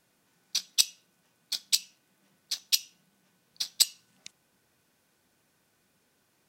With a sparked igniting a gas torch